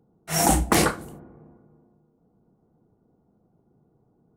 Zoom Whip Hit Collision Reverb
A hard to describe sound that might be useful for games, in particular pinball machines and similar arcade games.
Calf Reverb used in Audacity.